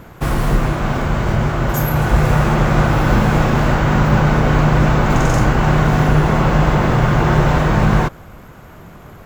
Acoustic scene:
elevator